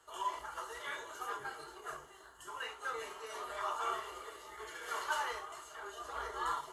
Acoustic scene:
crowded indoor